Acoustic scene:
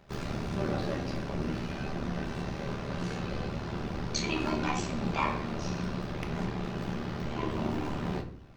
subway